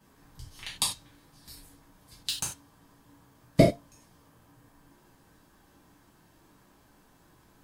Sound of opening a bottle of Glenmorangie whisky (no pouring).
cork, whisky, open, pop, bottle